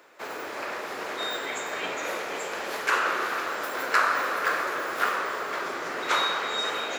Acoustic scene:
subway station